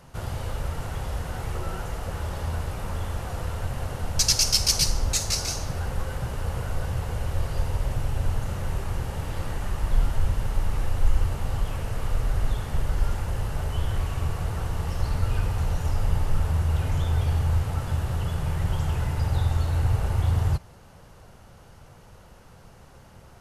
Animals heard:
Gray Catbird